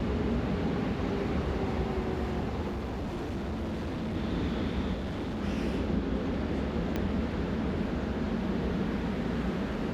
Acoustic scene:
subway station